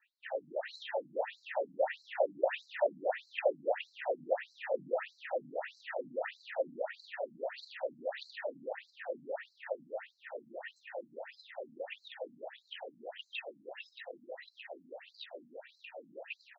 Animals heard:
Gray Catbird, Ovenbird